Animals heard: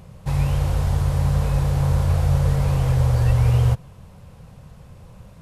Northern Cardinal